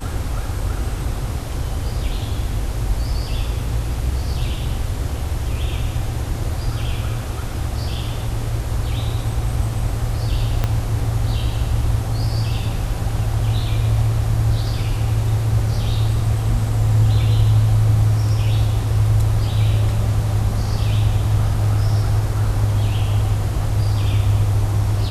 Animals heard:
American Crow, Red-eyed Vireo